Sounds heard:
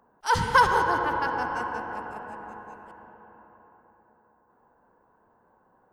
laughter, human voice